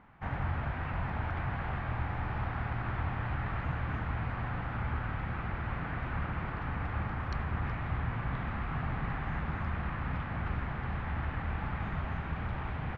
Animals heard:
unidentified bird